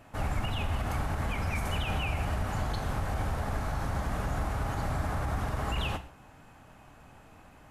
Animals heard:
Baltimore Oriole, Common Grackle